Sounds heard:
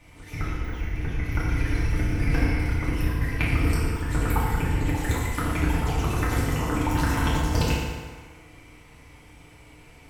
gurgling, liquid, water